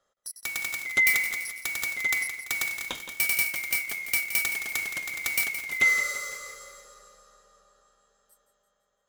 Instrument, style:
drum kit, hiphop